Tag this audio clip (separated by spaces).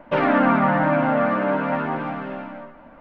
analog chords dance house synth techno wave